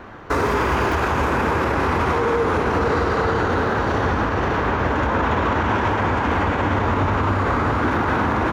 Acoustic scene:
street